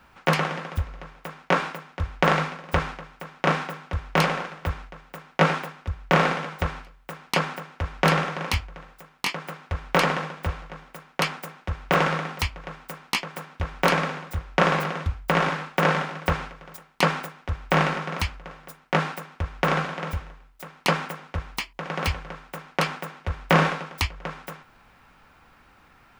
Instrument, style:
drum kit, neworleans